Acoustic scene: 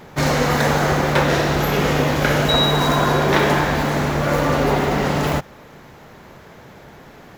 subway station